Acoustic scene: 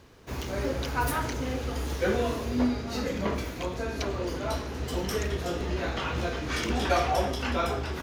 restaurant